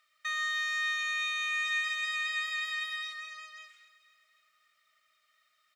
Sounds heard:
wind instrument and woodwind instrument, musical instrument, music